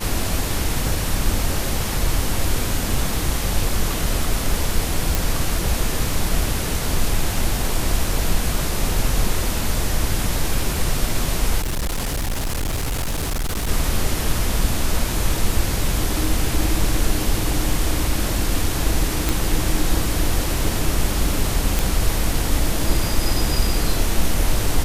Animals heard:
Black-throated Green Warbler